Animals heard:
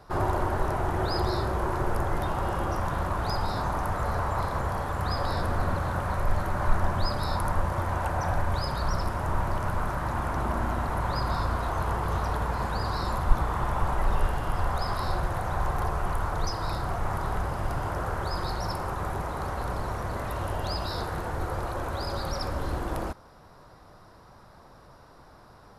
Eastern Phoebe, Red-winged Blackbird, Song Sparrow